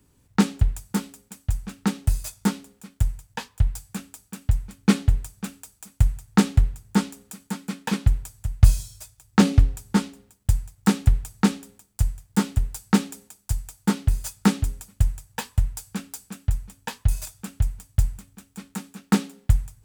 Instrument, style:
drum kit, funk